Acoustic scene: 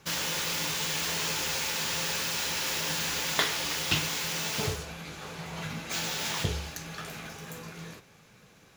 restroom